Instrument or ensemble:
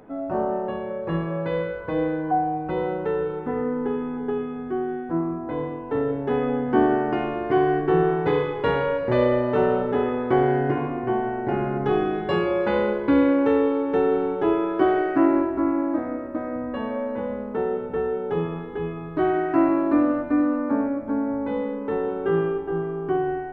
solo piano